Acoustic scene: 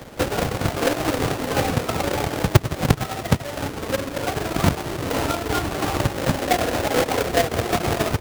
subway station